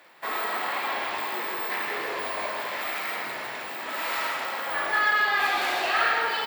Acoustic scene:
cafe